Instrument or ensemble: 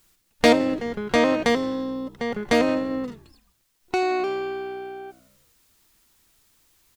acoustic guitar